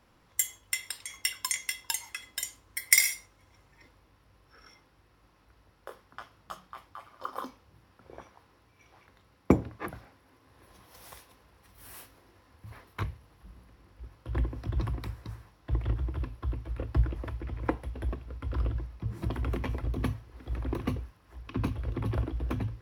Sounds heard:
cutlery dishes, keyboard typing